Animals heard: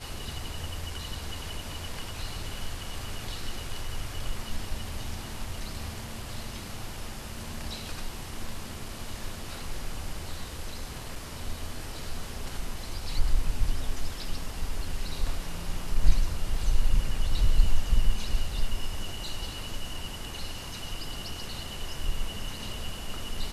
Black-headed Saltator, Rufous-capped Warbler